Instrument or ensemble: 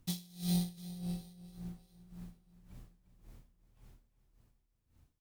mbira mavembe (gandanga)